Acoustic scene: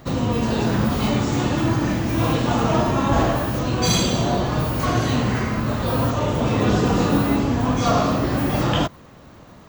crowded indoor